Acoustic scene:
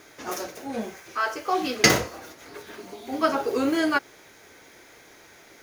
kitchen